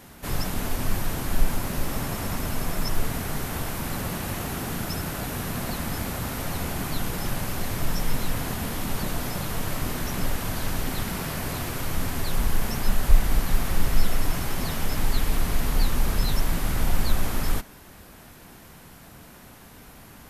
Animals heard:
Dark-eyed Junco, Gray-crowned Rosy-Finch, White-crowned Sparrow